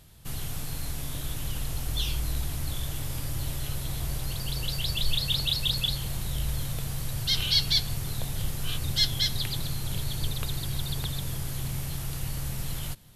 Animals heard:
Eurasian Skylark, Hawaii Amakihi, Warbling White-eye